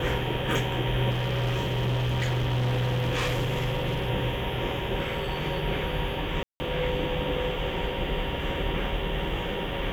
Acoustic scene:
elevator